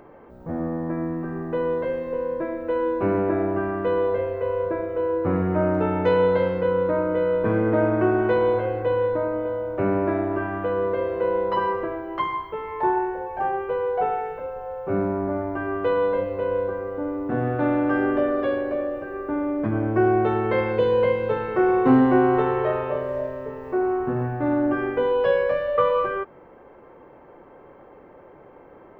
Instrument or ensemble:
solo piano